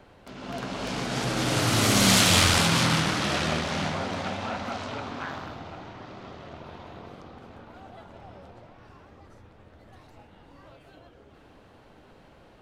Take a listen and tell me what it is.
Fly past recorded at Santa Pod using a Sony PCM-D50.